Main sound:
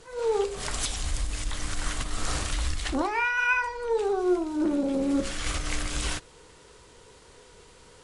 cat meow